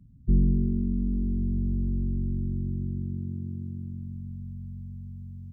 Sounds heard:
bowed string instrument, musical instrument, music